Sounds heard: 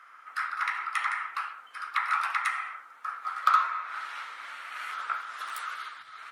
footsteps, keyboard typing